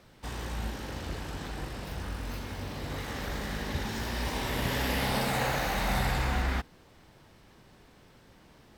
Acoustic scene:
residential area